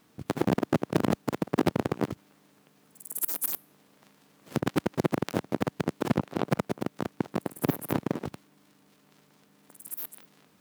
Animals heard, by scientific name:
Albarracinia zapaterii